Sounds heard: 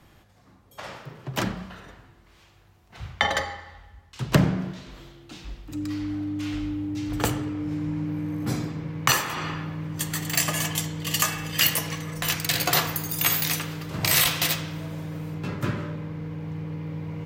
cutlery dishes, footsteps, microwave, wardrobe drawer open close